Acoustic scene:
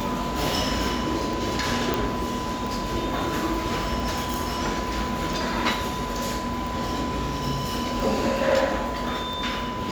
restaurant